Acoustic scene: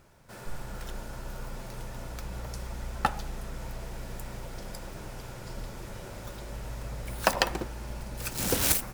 restaurant